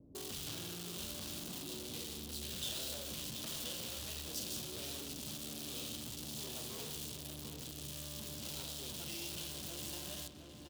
Rehersal Noise 1
The gaps between playing - voices and random sounds at writing sessions, May 2006. Recorded using Sony MZ0-R90 Portable Minidisc Recorder and Sony ECM-MS907 stereo mic.
rehersal, studio